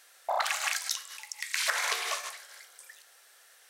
Water sound collection
drip, drop, hit, splash, water, wet